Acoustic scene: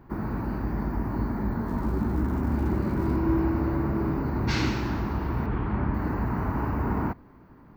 street